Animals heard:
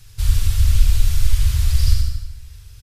Pine Warbler, Winter Wren